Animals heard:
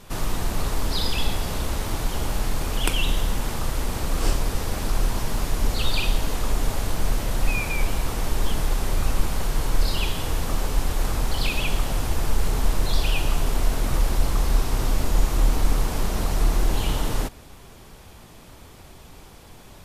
Blue Jay, Red-eyed Vireo